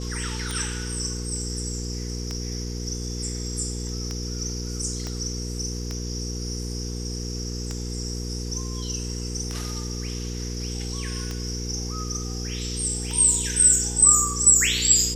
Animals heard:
Collared Trogon, Gray Antbird, Screaming Piha, Thrush-like Wren